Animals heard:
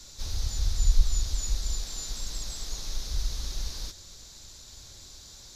Golden-crowned Kinglet